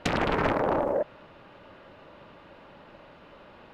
sherman shot bomb31
I did some experimental jam with a Sherman Filterbank 2. I had a constant (sine wave i think) signal going into 'signal in' an a percussive sound into 'FM'. Than cutting, cuttin, cuttin...
perc, shot, percussion, filterbank, analouge, artificial, deep, bomb, massive, analog, blast, harsh, sherman, hard